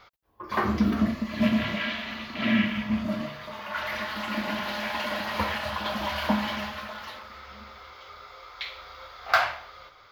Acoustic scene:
restroom